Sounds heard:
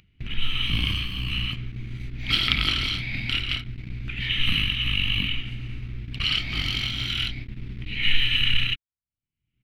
breathing, respiratory sounds